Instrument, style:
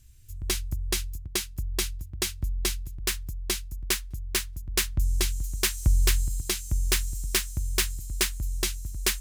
drum kit, punk